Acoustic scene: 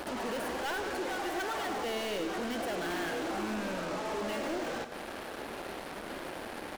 crowded indoor